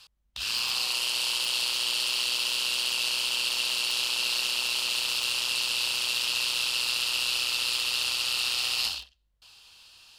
ten seconds of a working epilator, no background noises
female, machine, epilator, engine, electricity